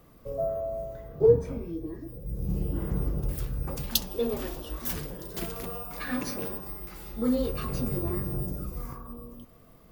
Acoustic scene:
elevator